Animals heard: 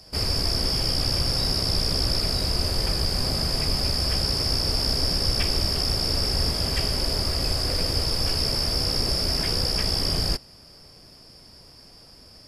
Common Grackle